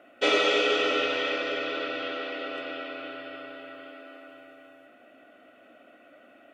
KZildjianIstanbul20Ride2220GramsSkibaModifiedWash
Sampled from a 20 inch K. Zildjian Istanbul ride from the 1950s, and subsequently modified by master cymbal smith Mike Skiba for a final weight of 2220 grams. Recorded with stereo PM mics.This is a tap on the bow of the cymbal using the shank of the stick to produce wash or sustain, and can be layered with the "bow" sample to produce hits of varying strengths or velocities.
vintage, istanbul, cymbal, drums, skiba, zildjian, percussion, ride